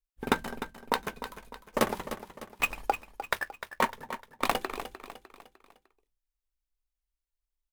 Throwing small wood pieces
Me throwing small wooden pieces. Recorded with Tascam DR-05
plank, fall, wooden, lath, hit, falling, throwing, hitting, firewood, slat, wood, throw, slash, tree, stick, small